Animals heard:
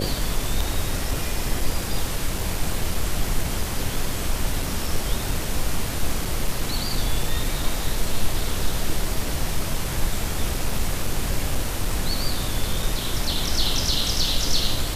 Black-throated Green Warbler, Eastern Wood pewee, Ovenbird